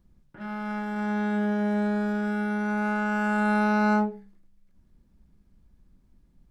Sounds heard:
bowed string instrument, musical instrument, music